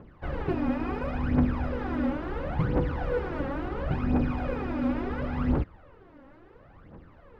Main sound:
slide rail